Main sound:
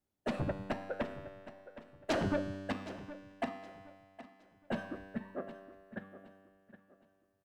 cough